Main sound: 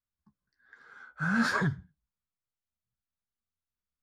sneeze